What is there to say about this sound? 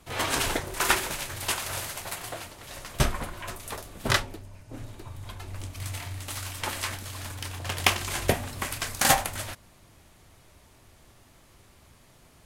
a machine that crushes all the garden waste(mostly logs and twigs and plants) at the garbage disposal in Hilversum, the Netherlands
wood, twiggs, snapping, machine, crunched